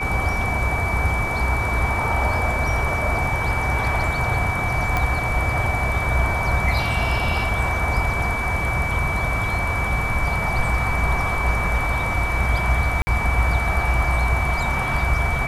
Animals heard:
American Goldfinch, Red-winged Blackbird